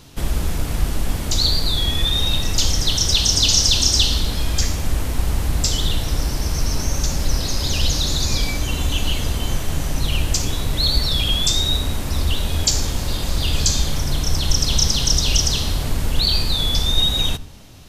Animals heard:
Black-and-white Warbler, Black-throated Blue Warbler, Blue Jay, Chestnut-sided Warbler, Eastern Wood pewee, Hermit Thrush, Ovenbird, Red-eyed Vireo